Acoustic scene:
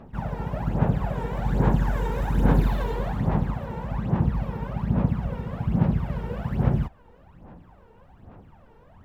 street